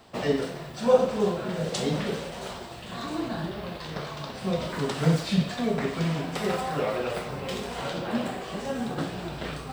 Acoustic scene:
crowded indoor